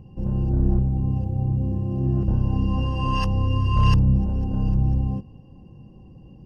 mantra kind of sample, reversed chimes